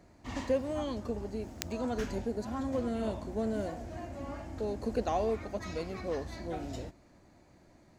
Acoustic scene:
restaurant